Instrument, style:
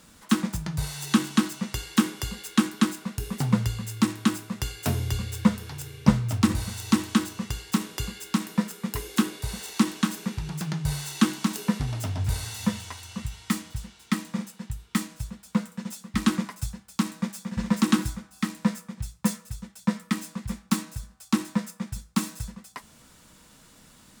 drum kit, latin